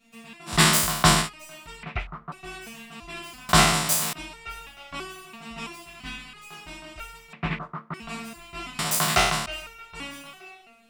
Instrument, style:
drum kit, latin